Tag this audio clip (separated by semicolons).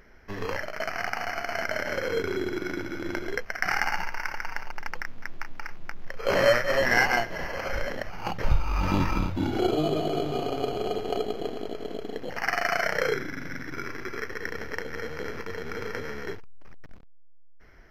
moan; sfx; voice; zombie